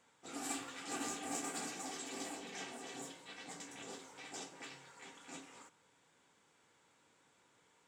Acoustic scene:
restroom